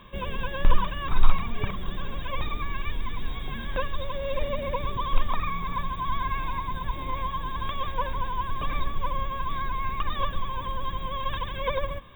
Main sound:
mosquito